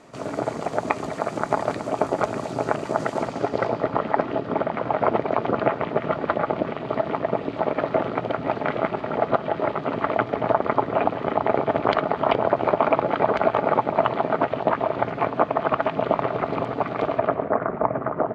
Pot of Water Boiling
the sound of noodles boiling in a pot
boiling, cooking, pot